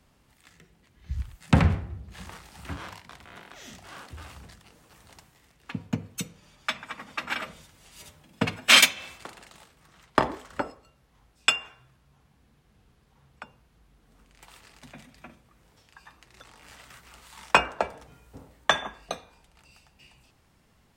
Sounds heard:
cutlery dishes, wardrobe drawer open close